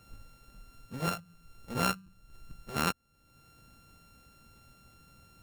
Human impersonation of a duck. Captured with Microfone dinâmico Shure SM58.
animals, quack, 3naudio17, duck